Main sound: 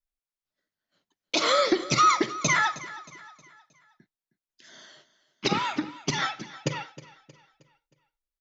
cough